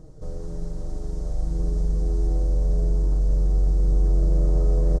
The sound of two Eurocopter EC 155 B1 helicopters, flying by very close to each other, just a few hundred meters away, from where my recorder was placed. The Doppler effect is quite easy to hear in this recording. You can also hear the wind blowing in the trees.
Recorded with a TSM PR1 portable digital recorder, with external stereo microphones. Edited in Audacity 1.3.5-beta on ubuntu 8.04.2 linux.
ec, trees, wind, helicopter, backgroundnoise, flying, fly-over, eurocopter, 155, air, windy, b1